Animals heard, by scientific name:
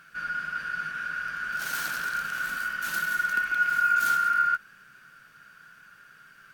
Quesada gigas